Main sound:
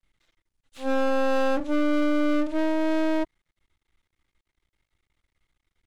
saxophone